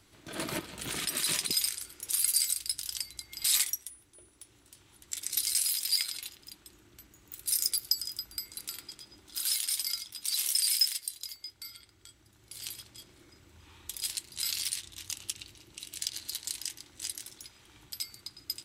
Jiggling Jewelery
Used a Sony Cybershot camera to record myself jingling jewelery.
Hope it's useful!
chain, jangle, jingle, jingling, keychain, keys, tinkle